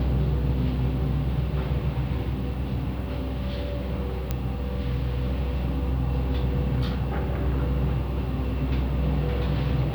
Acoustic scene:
elevator